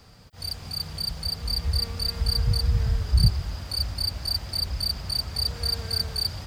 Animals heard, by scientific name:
Gryllus campestris